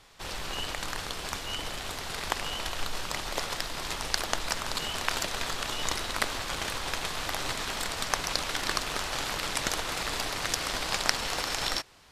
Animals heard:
Black-throated Green Warbler, Unknown